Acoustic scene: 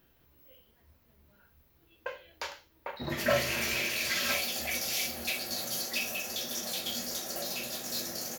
restroom